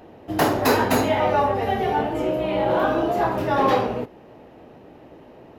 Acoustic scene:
cafe